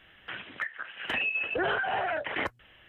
Baseball bat hitting followed by a scream
Baseball-bat, home-run, smack, scream, hit, pain, ping, bat, yell